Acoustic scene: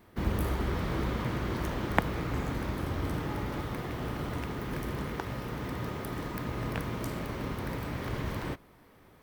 residential area